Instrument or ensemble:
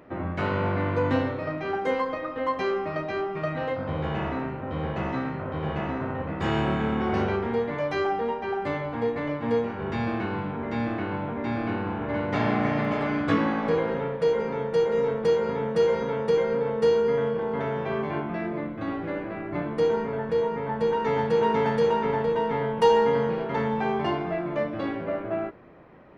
solo piano